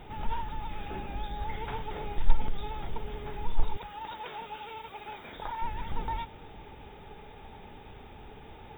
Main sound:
mosquito